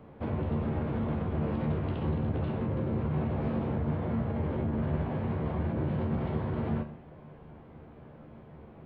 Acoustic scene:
bus